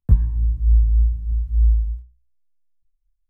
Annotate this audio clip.
808 double bass (21)A#
A, Note, BASS